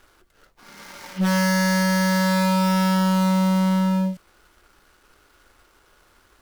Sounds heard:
wind instrument and woodwind instrument, musical instrument, music